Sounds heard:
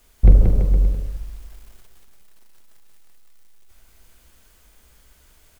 knock, slam, wood, door, domestic sounds and home sounds